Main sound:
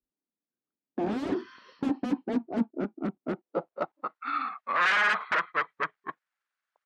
laughter